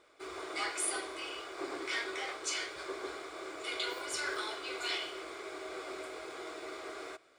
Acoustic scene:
subway